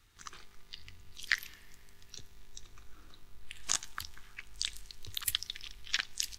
Blood Drips Tomato
Studio recording of tomatos being squished. Very good for organs stab effects and so on.
blood, drips, sfx, squish, vegetables